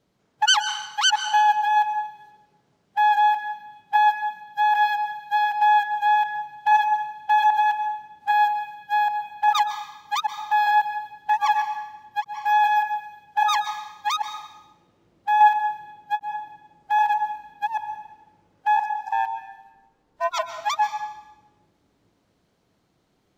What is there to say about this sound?
TESIS PROJECT-T020 Tr1Trompeta bicicleta #2
tromp, city, bocina, field-recording, urban, town